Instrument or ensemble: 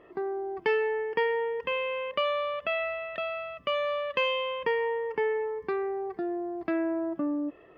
electric guitar